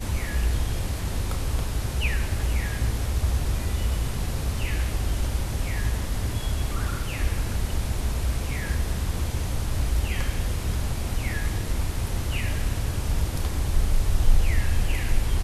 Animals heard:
Red-bellied Woodpecker, Veery